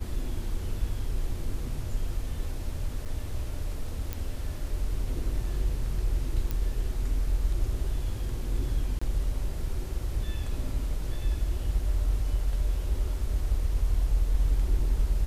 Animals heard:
Blue Jay